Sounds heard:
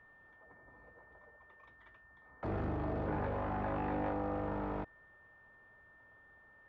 coffee machine